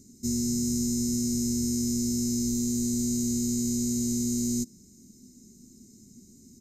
neon tube fluorescent light hum cu2 wider
fluorescent, light